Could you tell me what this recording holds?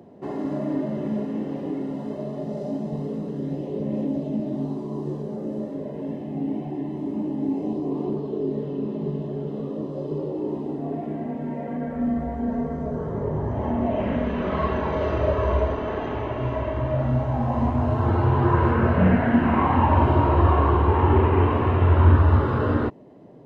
Darkness Of the mind
Sounds made Using virtual instruments. This makes the sound alot sharper to hear and makes many instruments sound clearer than other instruments you can't hear before.
Room, Residential, City, Street, Indoors, Industrial, Tone, Road, Pass, Traffic, Distant